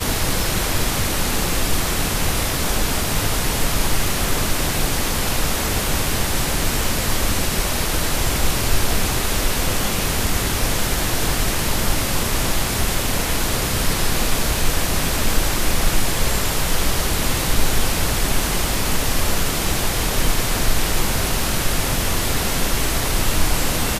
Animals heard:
Golden-crowned Kinglet, Red-breasted Nuthatch